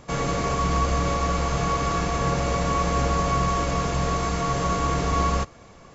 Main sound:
fan